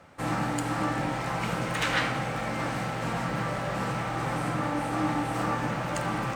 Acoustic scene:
cafe